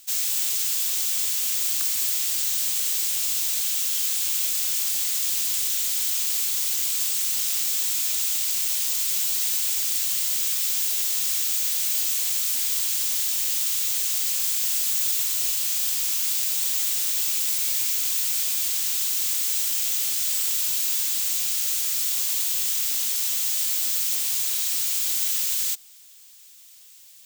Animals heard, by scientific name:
Odontura aspericauda